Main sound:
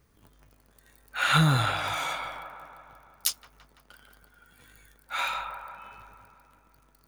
sigh